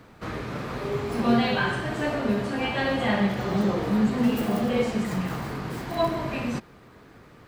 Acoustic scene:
subway station